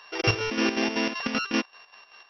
Super Power Fighter is an electronica genre music soundtrack included in the same name music single. Music inspiration came from my childhood days played video games such as; nintendo, segar games with my siblings. We would fight king or queen in each battle of the game. I believed each player wish to possess super power in order to win each battle and be rewarded fir their efforts.
bedroom, composedmusic, eastcore, easylistening, electric, electro, electronic, electronica, enthusiastic, excited, exciting, experimental, hardcore, home-recording, inspirational, instrumental, instrumentals, kid-friendly, motivation, motivational, original, recording, soundtrack, soundtracks, studio